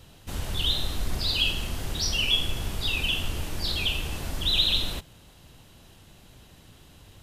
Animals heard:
Red-eyed Vireo